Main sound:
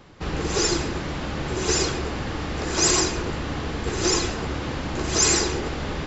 slide rail